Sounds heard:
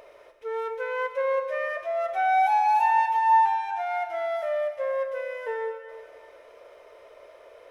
wind instrument and woodwind instrument, musical instrument, music